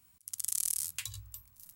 Change-Drink-Machine-Beads-Pulled by-JGrimm
Zip twisting mechanism sound, then a drop glug sound. Also sound like a bottle glug.
USE EXAMPLES: You can use this in a number of ways if you edit it.
1. Parking meter.
2. Edit/cut the sound so that it sounds like you are using a drink vending machine.
3. Use the end glug sound as bottle being put down. Or copy and past the glug multiple times in a row to simulate someone heavily drinking from a bottle.
4. Glug sound can be used as something dropping in water.
-[ RECORDING INFO ]-
I created this accidentally while making bead strand zip sounds and hitting the microphone.
STUDIO MIC: AT4033
RECORDED IN: Adobe Audition 3
MASTERED: Using EQ, Compressed, Noise Gated, and Normalized to -.1
*NO CREDIT IS EVER NEEDED TO USE MY SAMPLES!
change, coke, drink, machine, meter, parking, vending